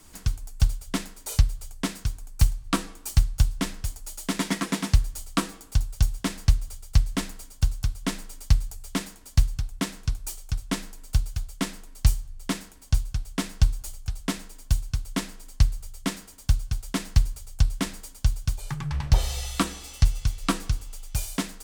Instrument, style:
drum kit, rock